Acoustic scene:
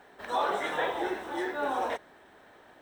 crowded indoor